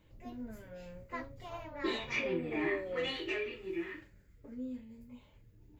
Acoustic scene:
elevator